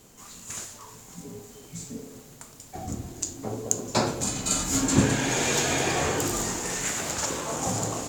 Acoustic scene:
elevator